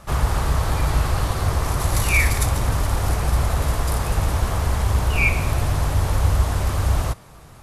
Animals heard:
Veery